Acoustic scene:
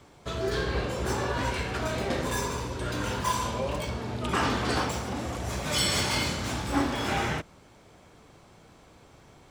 restaurant